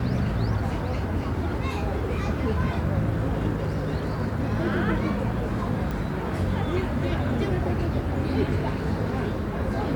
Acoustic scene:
residential area